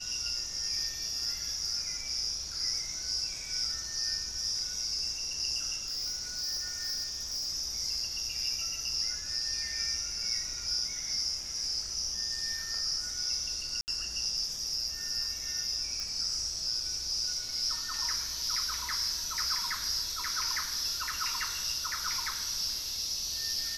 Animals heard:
Hauxwell's Thrush, Little Tinamou, Thrush-like Wren, Western Striolated-Puffbird, White-throated Toucan, unidentified bird